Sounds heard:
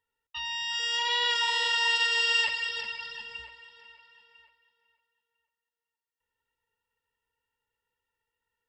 guitar, plucked string instrument, musical instrument, music